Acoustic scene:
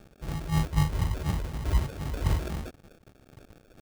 residential area